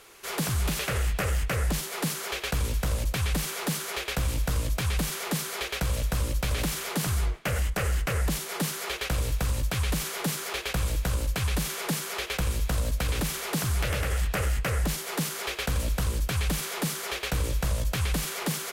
HV Loops (2014) - Fools Gold
!SO HERE THEY ARE!
There is no theme set for genre's, just 1 minute or so for each loop, for you to do what ya like with :)
Thanks for all the emails from people using my loops. It honestly makes me the happiest guy to know people are using my sound for some cool vids. N1! :D
x=X
mastering, synths, snare, limiter, eq, bass, loop, compression, lead, full-loop, fx, electronic, mix, hats, pads, kick